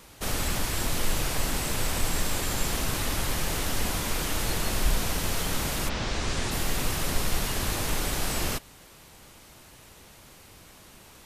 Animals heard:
Golden-crowned Kinglet